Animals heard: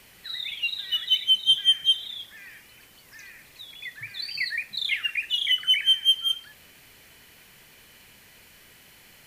Sulphur-breasted Bushshrike